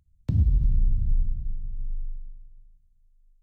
Hard DP04
This is a heavy bass-drum suitable for hard-techno, dark-techno use. It is custom made.
bass-drum, hard-techno, kickdrum, techno